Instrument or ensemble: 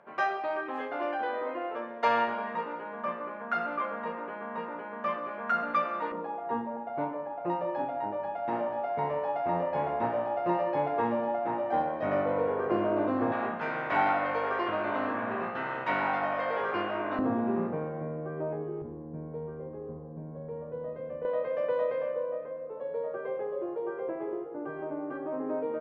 solo piano